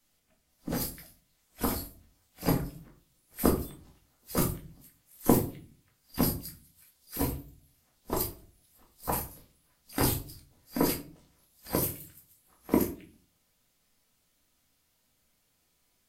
Boot & spurs
I wanted a cool 'showdown' boot with spurs sound, but because I couldn't find any, I made my own!
boots, cowboy, jangle, jingle, showdown, spur, spurred, spurs, western